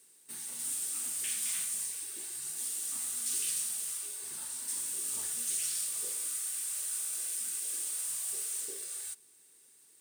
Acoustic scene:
restroom